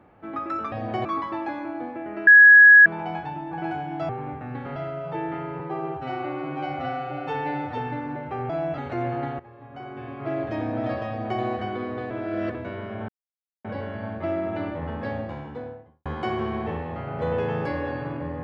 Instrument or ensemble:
solo piano